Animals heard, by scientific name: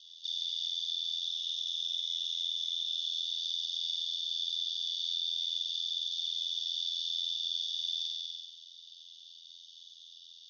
Oecanthus quadripunctatus